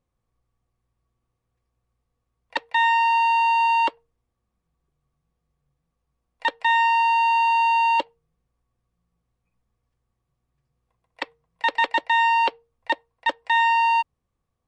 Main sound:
beep or bleep